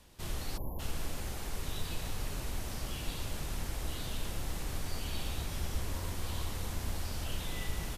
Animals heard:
Black-throated Green Warbler, Hermit Thrush, Ovenbird, Red-eyed Vireo